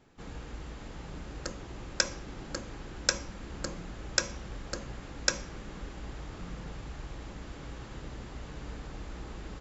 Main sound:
valve